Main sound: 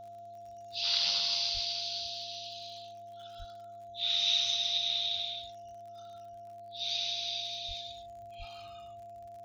sniff